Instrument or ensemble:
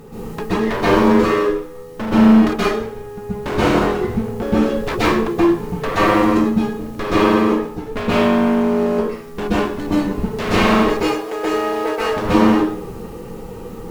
acoustic guitar